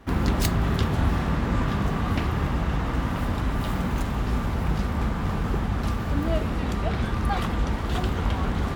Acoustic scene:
residential area